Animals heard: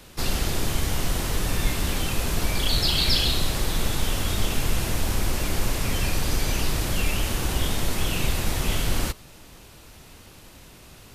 American Robin, Chestnut-sided Warbler, Mourning Warbler, Pine Warbler, Veery